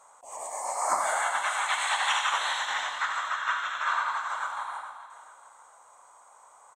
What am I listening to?
I made this in a recording session of making noises into the microphone and I really enjoyed how it turned out.
To me this sounds like a broken up, evil kind of laugh or something like that. So I went with the name of, "Ghastly Cackle". I hope someone finds a use for it because I think it turned out well but I'm not creative enough to put any of my own sounds to use which is why I upload them for other people to use. And if you are putting this into some sort of project like a video or something of the sort, I'd really love to see how it turned out.
Thanks!